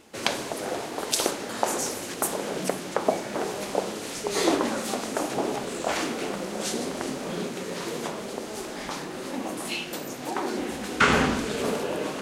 20100404.Brussels.Museum.interior
short take of museum ambiance, with soft talking and footsteps. Recorded inside Royal Museum of Fine Arts, Brussels. Olympus LS10 internal mics
brussels, field-recording, footsteps, museum